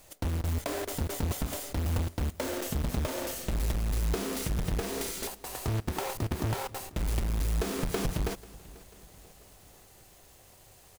vst slicex combination recording with edison vst + pitch in real time.
Sampling/cut final with soundforge 7
beat, beats, breakbeat, breakbeats, drum, drum-loop, drums, jungle, loop, loops, quantized